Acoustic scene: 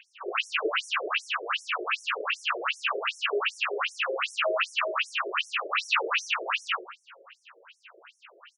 elevator